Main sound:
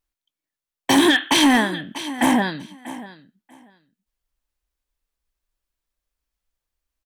throat clearing